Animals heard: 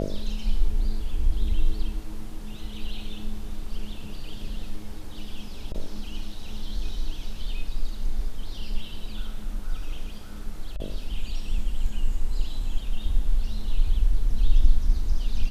American Crow, Black-and-white Warbler, Ovenbird, Red-eyed Vireo